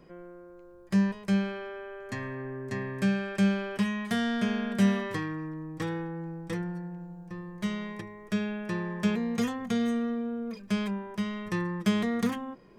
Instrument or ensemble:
acoustic guitar